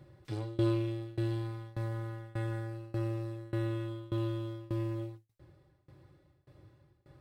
Wrapping paper center tube, blown perpendicular to true north at a 47 degree rising angle recorded direct to PC via cheap realistic dynamic mic with one eye closed at 71 degrees Fahrenheit.
cardboard, didj, doot, horn, trumpet, tube